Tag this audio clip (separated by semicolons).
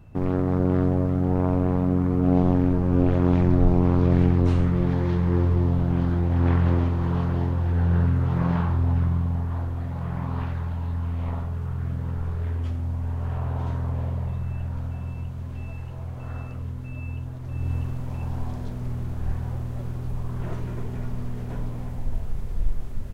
airplanes; car; pick-up; planes; traffic